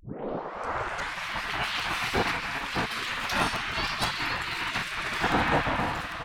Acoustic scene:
crowded indoor